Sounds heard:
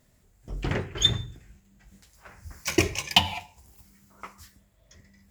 wardrobe drawer open close